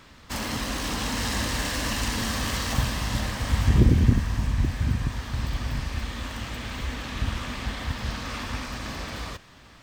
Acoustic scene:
street